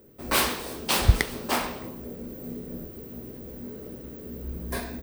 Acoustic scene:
elevator